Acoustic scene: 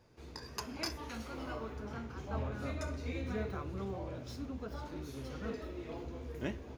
restaurant